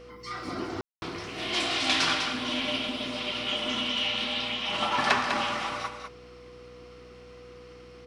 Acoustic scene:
restroom